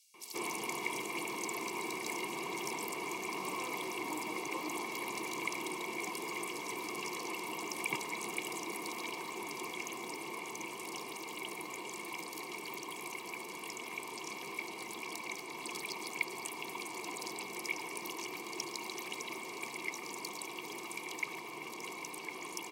02 font home mort
close recording of water flowing in a small river.
fountain, water